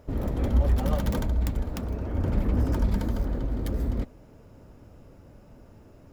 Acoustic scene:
bus